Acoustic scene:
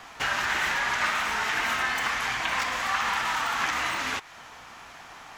crowded indoor